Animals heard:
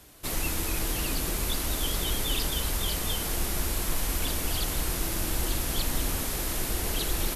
Chinese Hwamei, House Finch